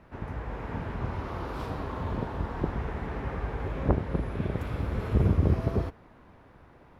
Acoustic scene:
street